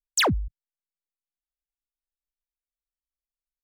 Flashcore kick 2
flashcore, flash, core, kick